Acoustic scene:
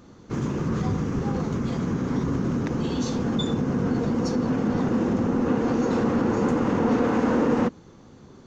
subway